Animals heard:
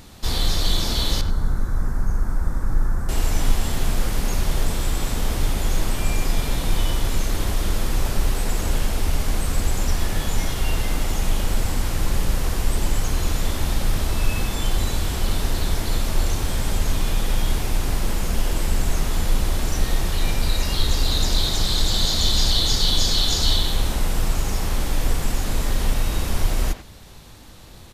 Black-capped Chickadee, Hermit Thrush, Ovenbird